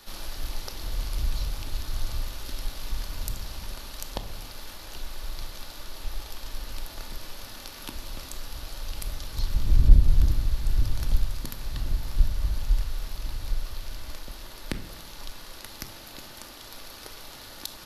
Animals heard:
Hawaii Amakihi